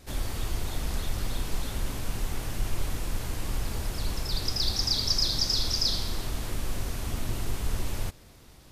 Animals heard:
Ovenbird